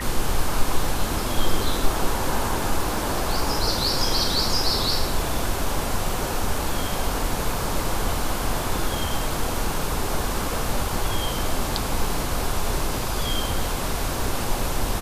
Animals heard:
Common Yellowthroat, Hermit Thrush